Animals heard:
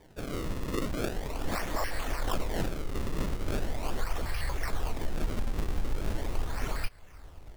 Black-faced Antthrush, Buff-throated Woodcreeper, Spot-winged Antshrike